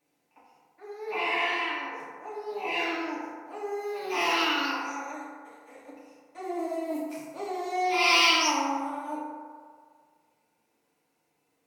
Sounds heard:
crying and sobbing, human voice